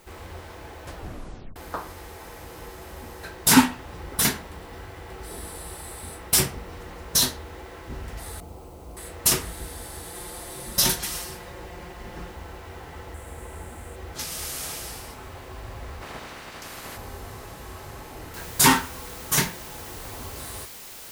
Recording of train toilet. I think that it is a chemical toilet, but I am not sure. You can hear moving train and flushing three times. REcorded with Zoom H1.